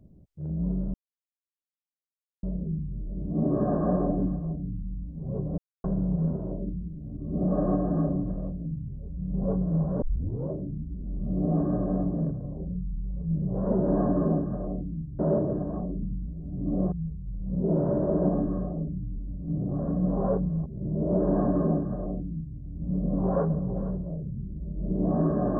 alien landscape 2
a lo fi aural interpretation of an alien landscape.....circa 1950.
50s, lo-fi, sci-fi, alien-effects, alien-fx, other-world, alien-landscape, alien, spaceship, b-movie